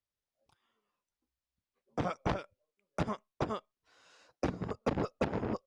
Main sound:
cough